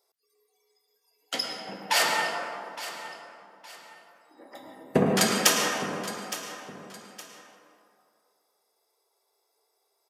Door is opening and closing
close, closing, door, kitchen, open, opening